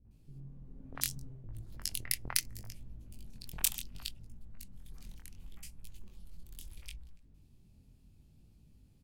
Golpe, madera, caer
caer, madera, Golpe